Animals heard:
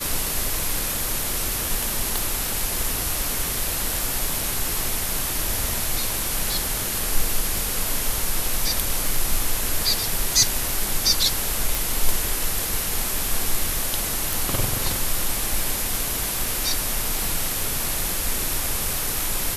Hawaii Amakihi